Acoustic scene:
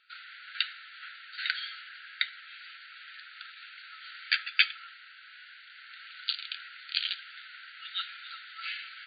restaurant